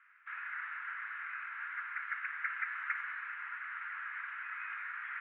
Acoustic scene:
park